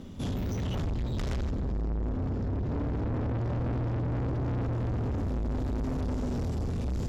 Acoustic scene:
bus